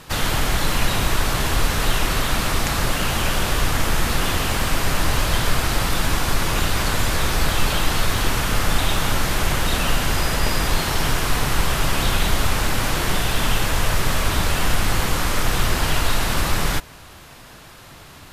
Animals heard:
Black-throated Green Warbler, Ovenbird, Red-eyed Vireo